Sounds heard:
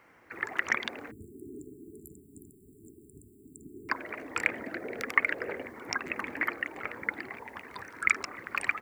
stream, water